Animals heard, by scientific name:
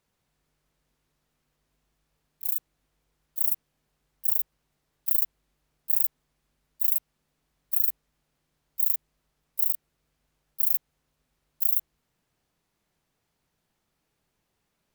Rhacocleis poneli